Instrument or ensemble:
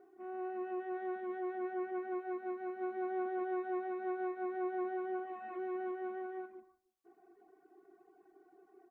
viola